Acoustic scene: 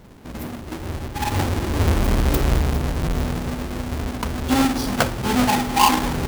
elevator